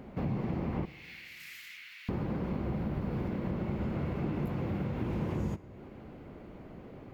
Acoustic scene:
subway